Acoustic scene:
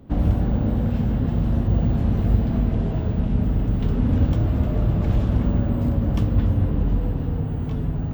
bus